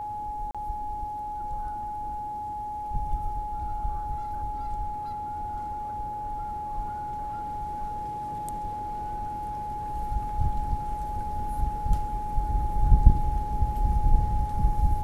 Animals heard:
Canada Goose